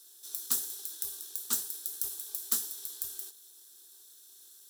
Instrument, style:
drum kit, rock